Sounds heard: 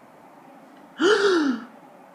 breathing, respiratory sounds